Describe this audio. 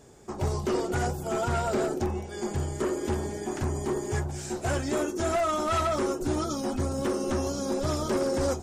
it recorded from: Halilurrahman Mönchengladbach Germany Dergah
Song is Turkish
Songer Sufi is: Faysal